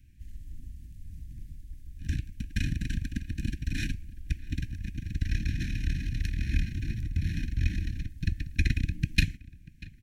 Scraping a mirror. Also sounds kind of like a balloon being rubbed.